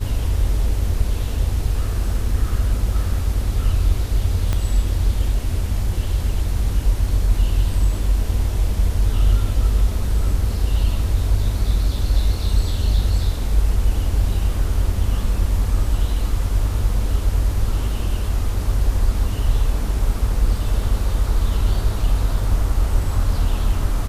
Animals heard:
American Crow, Hermit Thrush, Ovenbird, Red-eyed Vireo